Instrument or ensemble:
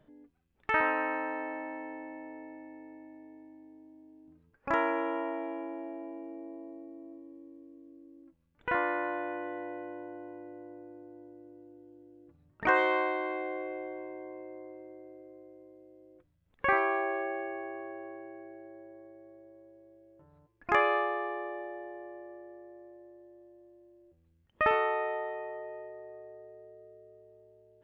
electric guitar